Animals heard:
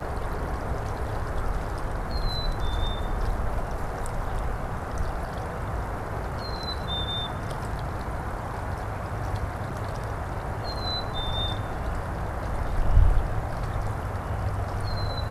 Black-capped Chickadee